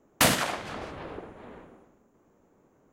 Shotgun Shot 03
Shotgun shot!
If you enjoyed the sound, please STAR, COMMENT, SPREAD THE WORD!🗣 It really helps!
no strings attached, credit is NOT necessary 💙
Gun, Weapon, Trenches, Fire, Shoot, Cinematic, Film, Hunt, Target, Warfare, Attack, Firing, Game, Shot, Shotgun